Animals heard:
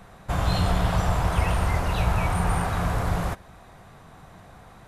Gray Catbird